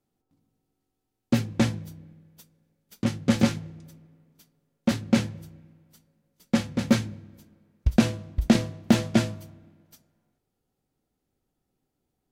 bateria alfil 2
Progressive Heavy Rock. It is my drumset (Pearl) recorded with a multi-track soundcard with different mics, AKG112, Shure57..., small hardwalled room. Processed with Logic Pro 8 —I added some Reverb—.
ride, drums, pearl, plates, progressive